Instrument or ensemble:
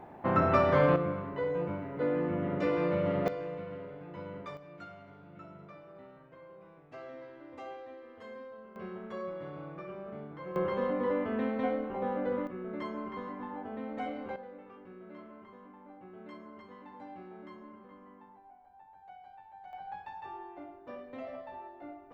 solo piano